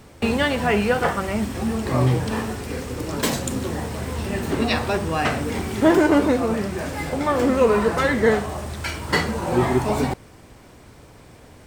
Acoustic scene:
restaurant